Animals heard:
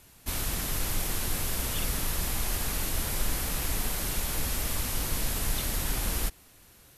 House Finch